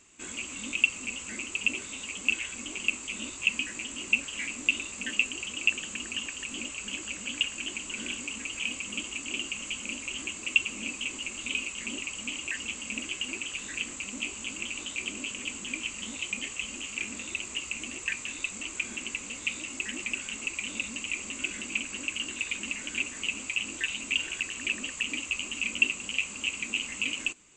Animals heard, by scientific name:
Boana bischoffi, Leptodactylus latrans, Scinax perereca, Sphaenorhynchus surdus